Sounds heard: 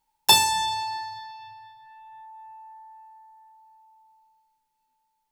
keyboard (musical), musical instrument, music